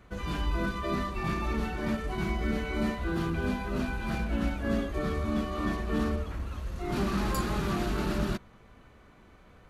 carousel brighton
The carousel of brighton beach.
amusement, brighton, carousel, drehorgel, fair, faire, fairground, hurdy-gurdy, karussell, merry-go-round, rides, street-organ